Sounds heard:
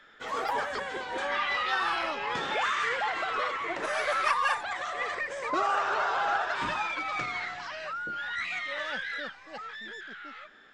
laughter, human voice